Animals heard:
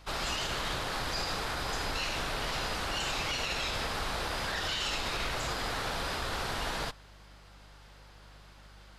Crimson-fronted Parakeet